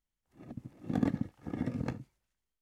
Rock Scrape
A stereo field recording of a granite rock being slid along granite bedrock. Rode NT-4 > FEL battery pre-amp > Zoom H2 line-in.
bedrock, field-recording, rock, scrape, stereo, stone